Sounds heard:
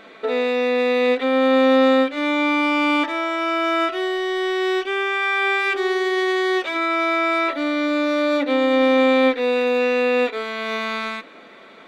bowed string instrument, musical instrument, music